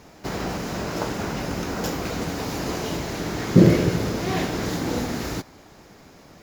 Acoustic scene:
subway station